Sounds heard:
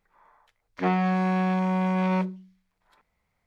wind instrument and woodwind instrument, musical instrument, music